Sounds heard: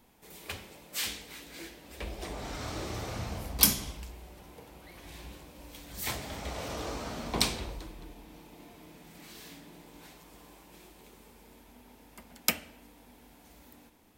door open close, footsteps, light switch, wardrobe drawer open close